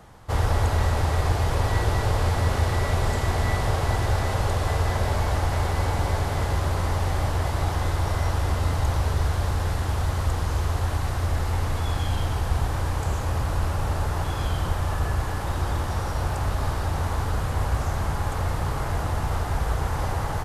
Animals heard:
Blue Jay